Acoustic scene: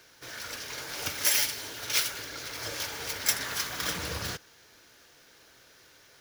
kitchen